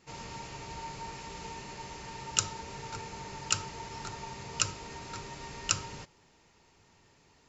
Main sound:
valve